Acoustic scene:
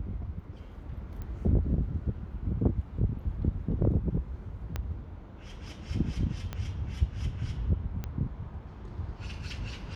residential area